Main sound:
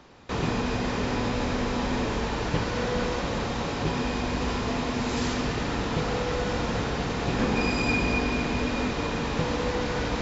slide rail